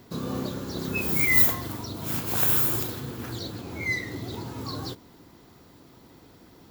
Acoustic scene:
residential area